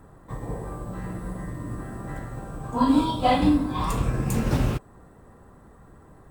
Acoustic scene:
elevator